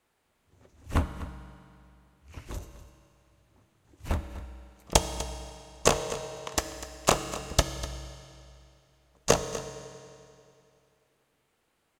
Gear shifts and other noises - Toyota Verso Interior
Recording of gear shifting in a stationery Toyota Verso (manual transmission)
Also some of the buttons on the console, turn-signal/indicator and hazard/emergency lights.
Recorded with the internal mics on a Tascam DR-07 and very slightly cleaned up in iZotope RX.
Button, Click, Emergency, Gear, Hazard, Indicator, Interior, Shift, Signal, turn, Vehicle